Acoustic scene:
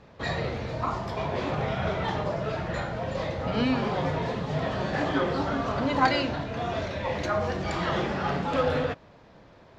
restaurant